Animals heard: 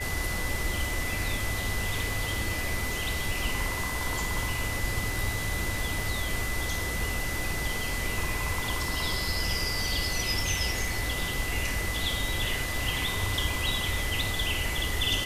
Black-headed Grosbeak, Hermit Warbler, Orange-crowned Warbler